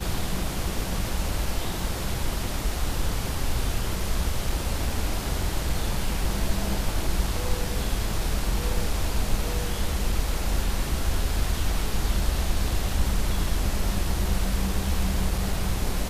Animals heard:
Mourning Dove